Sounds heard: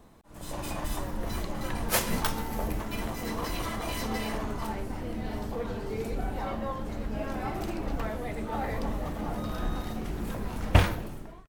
mechanisms